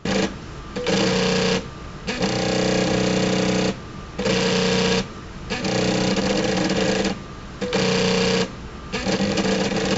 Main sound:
slide rail